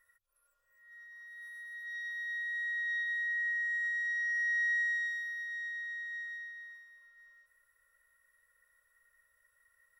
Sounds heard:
wind instrument and woodwind instrument, musical instrument, music